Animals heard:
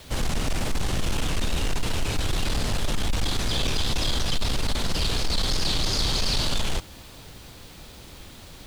Black-throated Blue Warbler, Ovenbird, Red-eyed Vireo